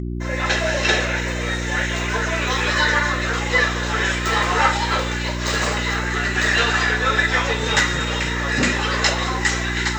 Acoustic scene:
crowded indoor